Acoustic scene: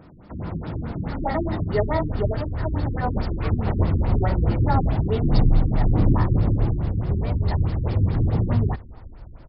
subway